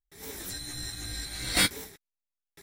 A synthesized, digital oneshot - whirring into a hit.